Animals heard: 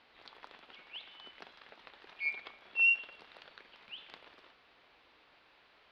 Iiwi